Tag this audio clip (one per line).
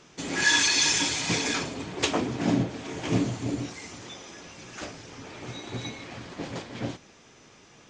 de
ebro
leaving
station
miranda
train
spain